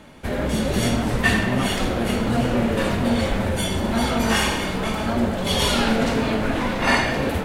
0222 Bar terrace 2
People in the terrace of a bar talking in Spanish. Birds. People walking.
20120324